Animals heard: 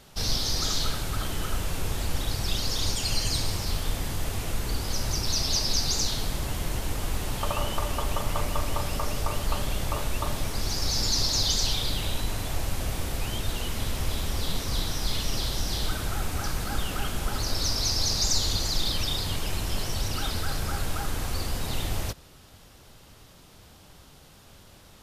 American Crow, Chestnut-sided Warbler, Eastern Wood pewee, Golden-crowned Kinglet, Great Crested Flycatcher, Mourning Warbler, Ovenbird, Red-eyed Vireo, Yellow-bellied Sapsucker